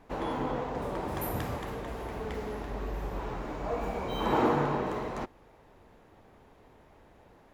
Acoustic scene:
subway station